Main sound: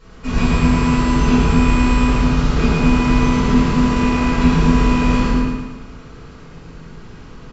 slide rail